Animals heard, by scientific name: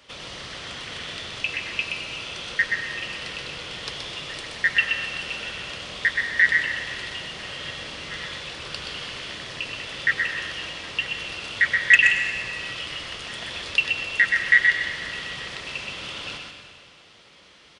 Boana bischoffi, Sphaenorhynchus surdus